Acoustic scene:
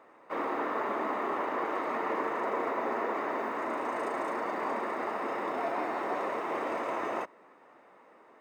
street